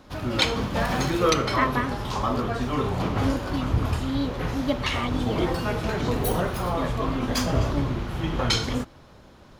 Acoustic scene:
restaurant